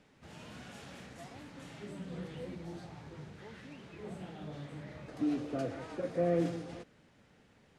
Amusement Park "Prater" in Vienna, Austria (4)
Historical amusement park "Prater" in Vienna, Austria. People talking and laughing, fun rides in the background, no music. XY Recording with Tascam DAT in Vienna, Austria, 2006
ambiance, ambience, amusement, Austria, crowd, field-recording, fun-ride, general-noise, laughing, park, people, Prater, talking, Vienna, voices